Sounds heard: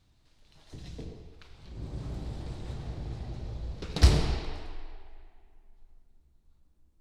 slam, door, domestic sounds and home sounds